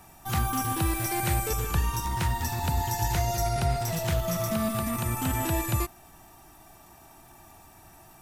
synth loop with percussion, 5 bar sequence, Bb maj, 128 bpm